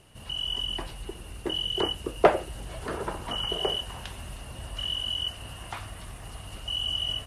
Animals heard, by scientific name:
Oecanthus pellucens